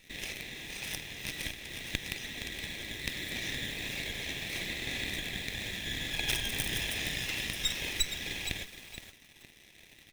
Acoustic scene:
residential area